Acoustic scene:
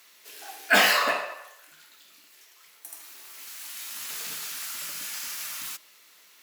restroom